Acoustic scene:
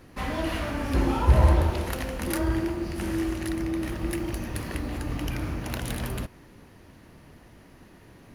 restaurant